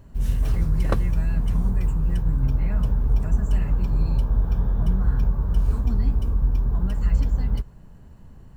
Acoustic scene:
car